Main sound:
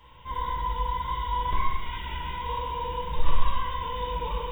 mosquito